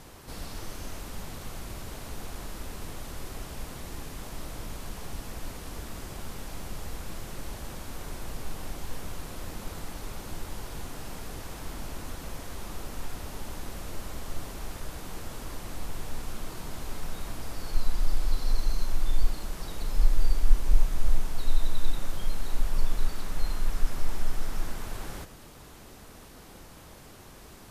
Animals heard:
Black-throated Blue Warbler, Winter Wren